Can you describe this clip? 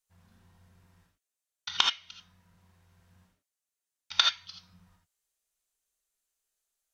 Sound of paper stapler
foley, stapler